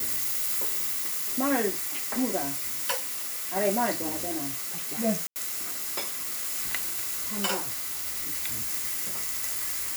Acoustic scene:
restaurant